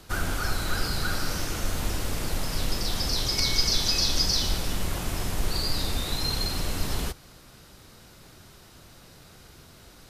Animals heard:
American Crow, Black-throated Blue Warbler, Eastern Wood pewee, Hermit Thrush, Ovenbird